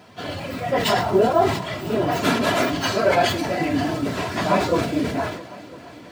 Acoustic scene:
restaurant